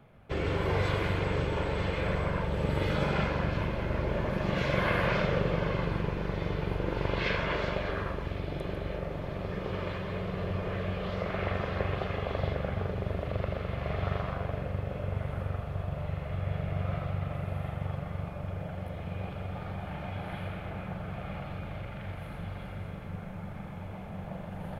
22sqn search sea rescue helicopter
R.A.F Valley seaking rescue helicopter on late nigth exercise